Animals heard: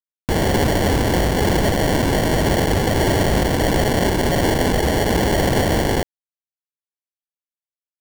Red-eyed Vireo